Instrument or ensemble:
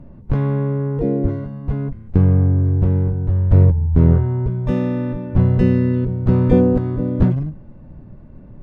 acoustic guitar